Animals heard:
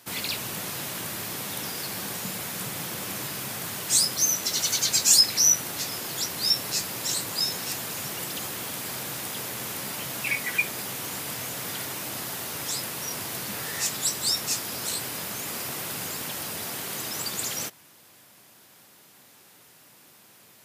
African Gray Flycatcher, Common Bulbul